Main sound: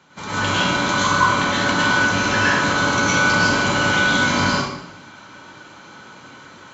pump